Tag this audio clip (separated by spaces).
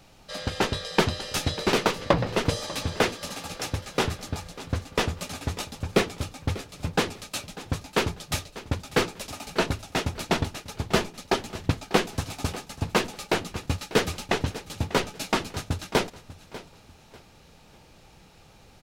ace bournemouth download drum free funk jazz london manikin producer robot samples shark space time